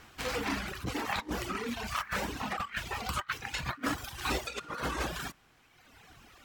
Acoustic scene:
restaurant